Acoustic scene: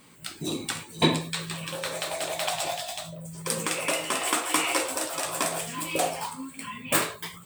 restroom